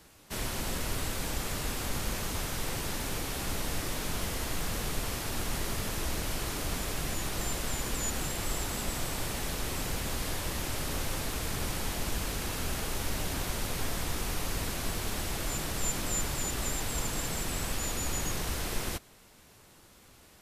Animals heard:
Golden-crowned Kinglet